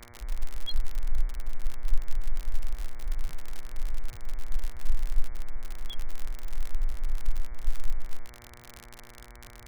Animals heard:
Black-capped Chickadee, Black-throated Blue Warbler, Red-eyed Vireo